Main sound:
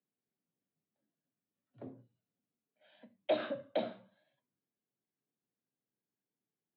cough